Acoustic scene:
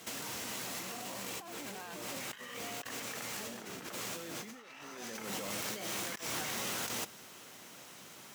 restaurant